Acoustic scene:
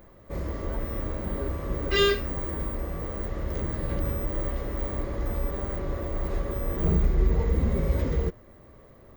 bus